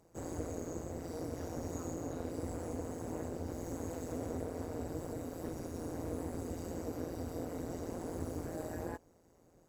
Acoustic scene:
subway